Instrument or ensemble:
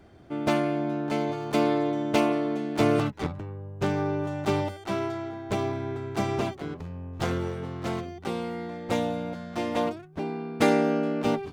acoustic guitar